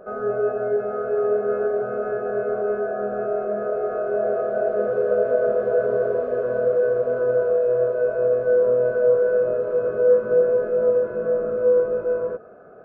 Elementary Wave 12
Ambiance, Ambience, Ambient, Atmosphere, Cinematic, Drums, Loop, Looping, Piano, Sound-Design, commercial